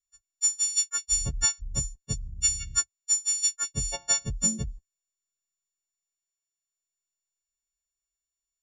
RnB beat
Just a basic beat for any music :D
bass, beat, logic, pro, snare